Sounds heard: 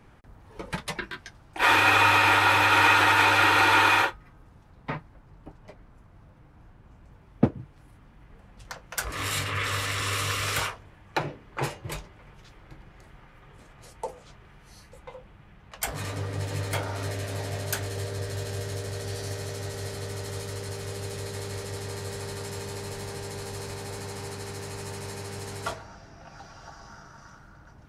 coffee machine